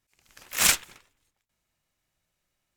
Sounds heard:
tearing